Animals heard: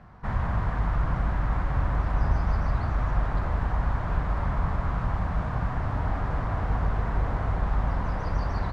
Yellow Warbler